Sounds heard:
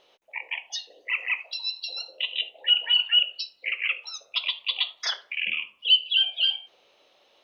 bird vocalization and bird call and bird song, bird, wild animals, animal